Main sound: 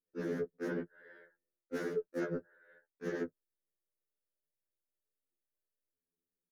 cough